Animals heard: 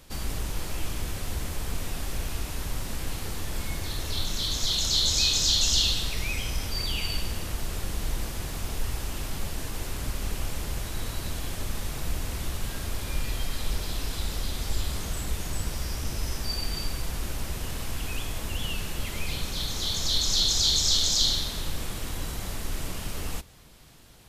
Black-throated Green Warbler, Blackburnian Warbler, Hermit Thrush, Ovenbird, Scarlet Tanager